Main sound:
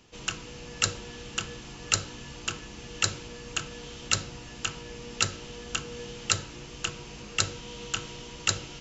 valve